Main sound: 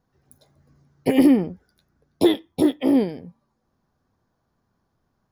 throat clearing